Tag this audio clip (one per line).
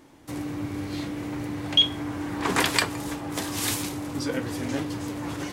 field-recording
pack
bags
scanner
beep
checkout